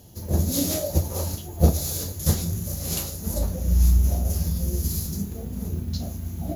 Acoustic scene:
restroom